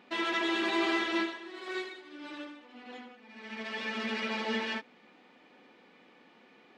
These are string samples used in the ccMixter track, Corrina (Film Noir Mix)
strings, processed, tremolo